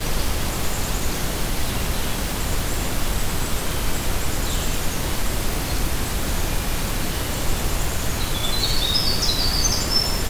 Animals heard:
Black-capped Chickadee, Pine Warbler, Winter Wren